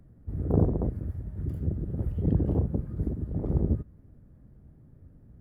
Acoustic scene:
residential area